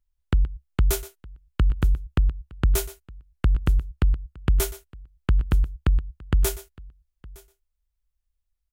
Drum loopHop 130bpm
ABleton Live Synthesis
drum, dub, loop